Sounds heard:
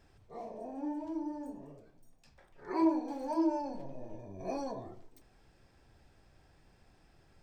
dog, domestic animals and pets, animal